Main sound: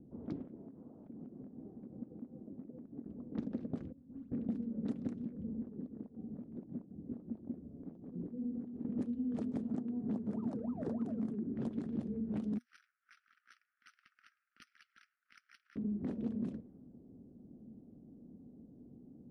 clapping